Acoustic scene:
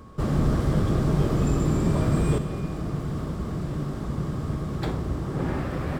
subway